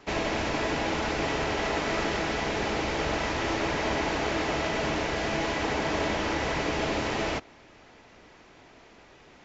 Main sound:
fan